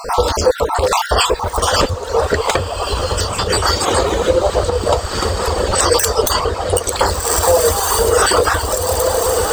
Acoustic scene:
restaurant